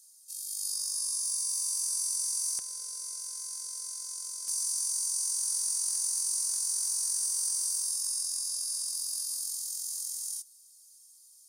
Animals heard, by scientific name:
Cacama valvata